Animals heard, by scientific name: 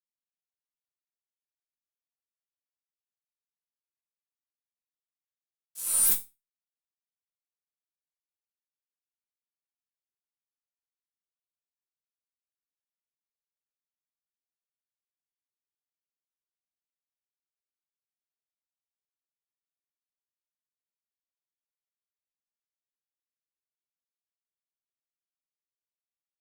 Poecilimon hoelzeli